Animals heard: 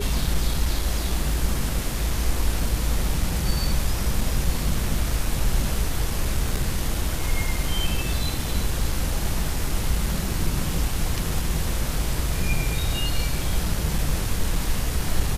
Hermit Thrush, Ovenbird